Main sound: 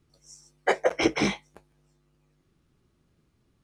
throat clearing